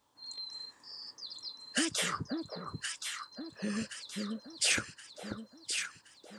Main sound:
sneeze